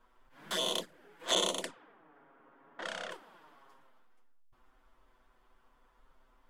creak window short
The window at my work creaks real bad. Try downpitching this sound a lot, that's more fun. Recorded with Zoom H4n
creak, close, shorter, window